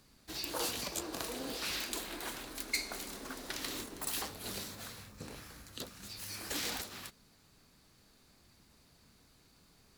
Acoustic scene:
elevator